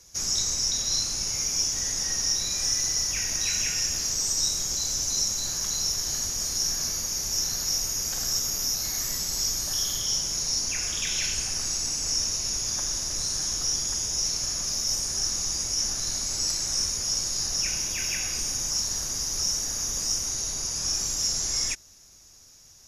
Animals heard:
Black-faced Antthrush, Buff-breasted Wren, Hauxwell's Thrush, unidentified bird